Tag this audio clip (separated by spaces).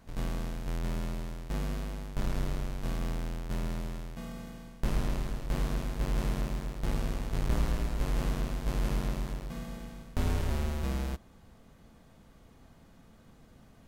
wave funeral chopin square digital march 8-bit-sound tracker